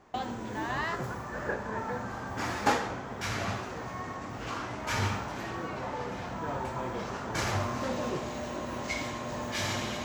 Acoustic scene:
crowded indoor